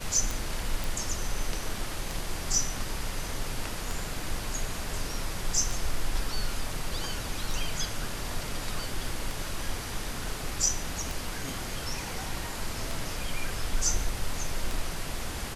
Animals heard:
Rufous-capped Warbler